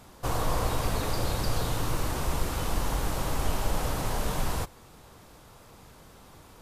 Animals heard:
Ovenbird